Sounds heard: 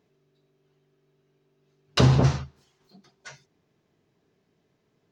door open close